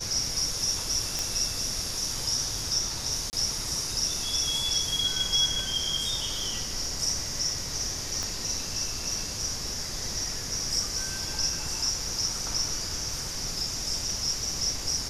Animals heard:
Amazonian Grosbeak, Black-faced Antthrush, unidentified bird